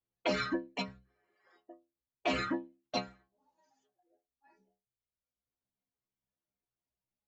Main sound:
cough